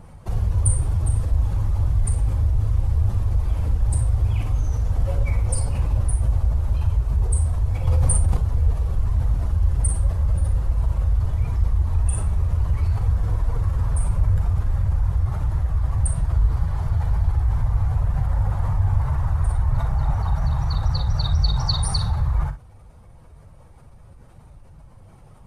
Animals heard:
Gray Catbird, Ovenbird, unidentified bird